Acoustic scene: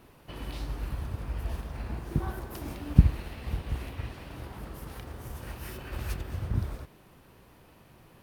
residential area